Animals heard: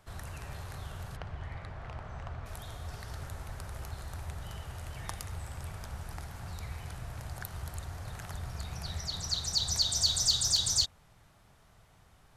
Gray Catbird, Ovenbird